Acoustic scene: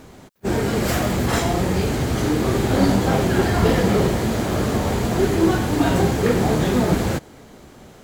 crowded indoor